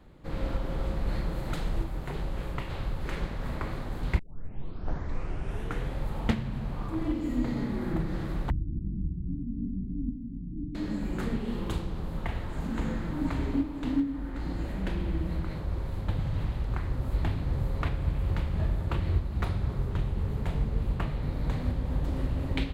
Russell Square - Climbing 175 steps to ground level of underground station
ambiance, ambience, binaural, field-recording, london, station, underground